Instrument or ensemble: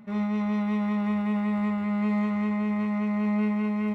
cello